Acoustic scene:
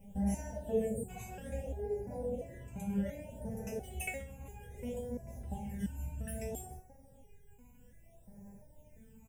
restaurant